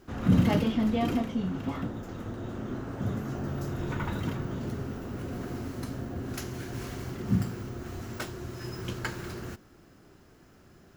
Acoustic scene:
bus